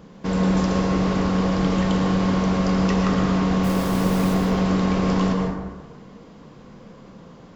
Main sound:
pump